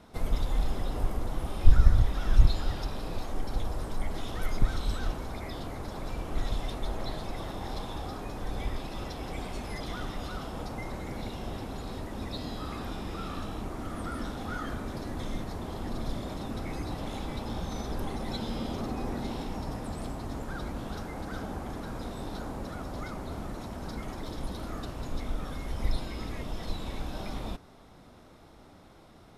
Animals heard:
American Crow, Brown-headed Cowbird, Red-winged Blackbird, unidentified bird